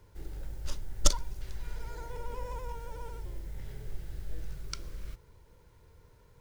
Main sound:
mosquito